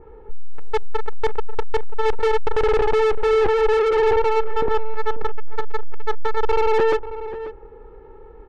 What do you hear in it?
I generated a 440 sine wave in audacity and heavily processed it. It sounds like a radio that is breaking up.